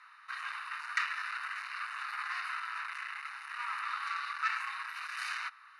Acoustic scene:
cafe